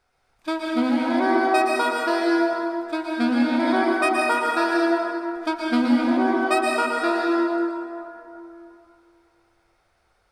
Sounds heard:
wind instrument and woodwind instrument, musical instrument, music